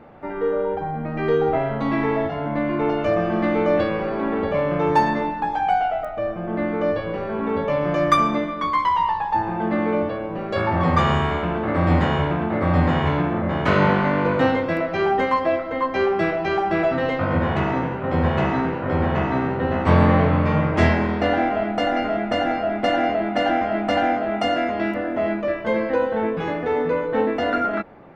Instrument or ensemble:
solo piano